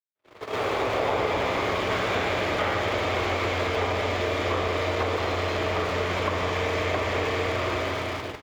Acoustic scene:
subway station